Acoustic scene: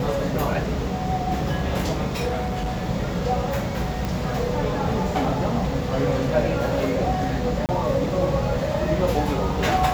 restaurant